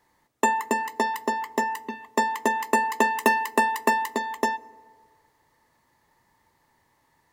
The sound that a comic makes when a character is looking around.